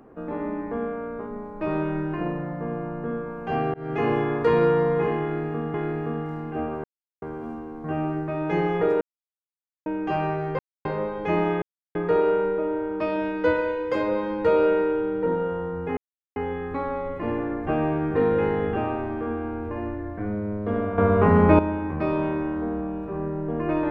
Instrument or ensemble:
solo piano